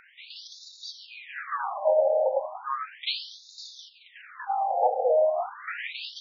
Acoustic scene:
restaurant